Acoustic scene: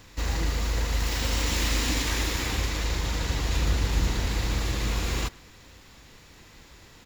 street